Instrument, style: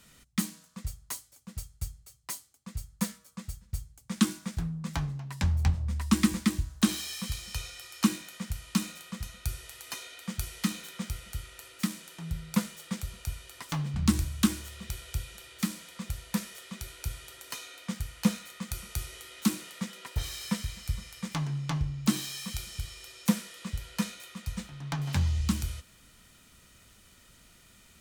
drum kit, middleeastern